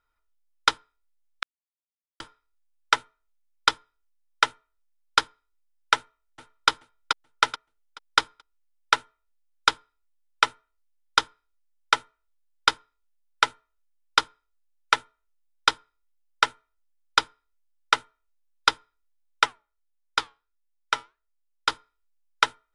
Wooden Wittner metronome at 80 BPM, approx 1 minute duration.